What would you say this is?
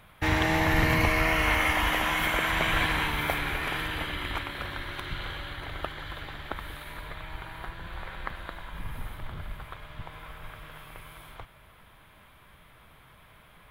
snowmobiles pass by nearish2
snowmobiles pass by nearish
snowmobiles, pass, by